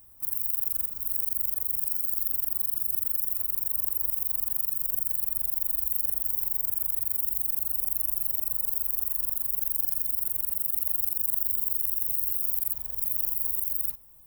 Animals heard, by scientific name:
Bicolorana bicolor